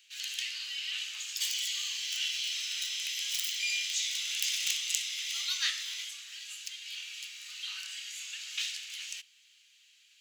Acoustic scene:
cafe